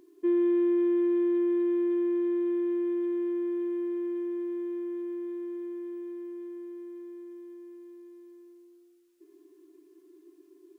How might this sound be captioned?
Fretted 12th fret on the D (4th) string and the 10th fret on the G (3rd) string. Up strum.